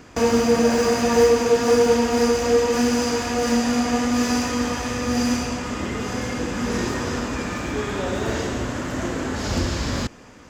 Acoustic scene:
subway station